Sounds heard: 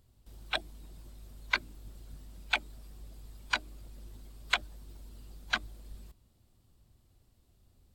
clock, mechanisms